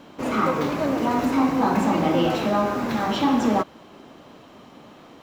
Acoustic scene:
subway station